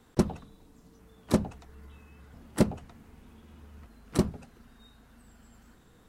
Car Door, Opening, A
Raw audio of several recordings of a car door being opened.
An example of how you might credit is by putting this in the description/credits: